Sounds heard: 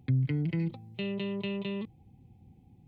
electric guitar, guitar, plucked string instrument, musical instrument, music